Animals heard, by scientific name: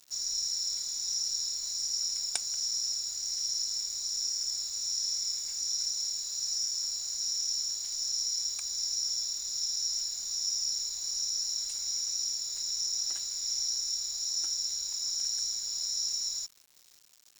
Boana albopunctata, Physalaemus cuvieri